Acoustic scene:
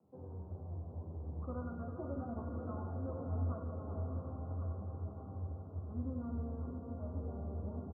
car